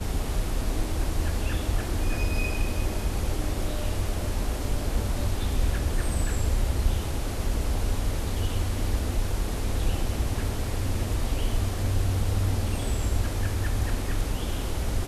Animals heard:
American Robin, Blue Jay